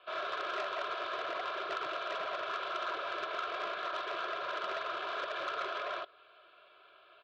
Eight minutes of flowing water (close-up), with small dogs barking every now and then. The title of the sample 'acequia' is the Spanish word for a community operated waterway used for irrigation. Recorded at night near Carcabuey (Cordoba, S Spain) with a pair of Shure WL183 mics, Fel preamp, and Olympus LS10 recorder